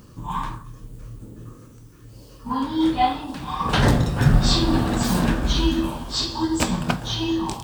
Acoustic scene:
elevator